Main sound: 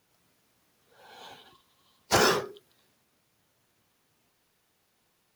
sneeze